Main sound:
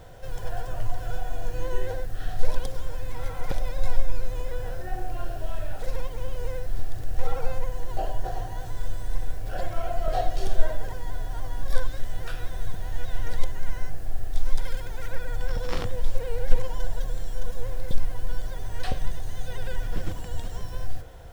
mosquito